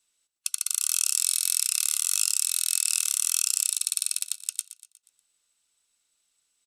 Angel Fly Fish Reel Slow Wind 2
Hardy Angel fly fishing reel winding in slowly
pulling, turning, clicking, reel, fly, winding, retrieve, fishing